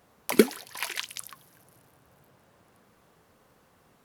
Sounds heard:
water, splash and splatter, liquid